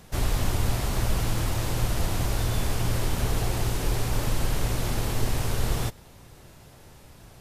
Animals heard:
Black-capped Chickadee